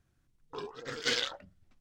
Death Grunt 2 - The Ridge - Spanker
Part of a boss-enemy I made for a student-game from 2017 called The Ridge.
Inspired by the Bioshock Big Daddy and The Boomer from Left 4 Dead.
Recorded with Audacity, my voice, a glass of water and too much free-time.
Alien-Species, Strange, Mutant, Crazy, Paranormal, Bioshock, Monster, Unusual, Vocal, Disgusting, Weird, Sci-fi, Grunt, Alien